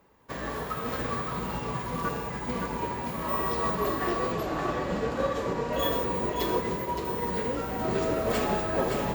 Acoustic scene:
cafe